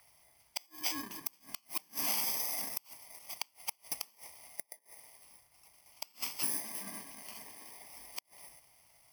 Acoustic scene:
elevator